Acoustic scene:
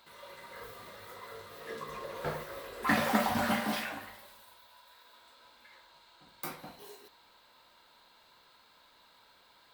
restroom